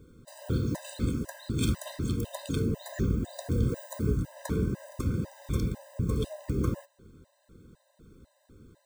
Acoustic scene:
park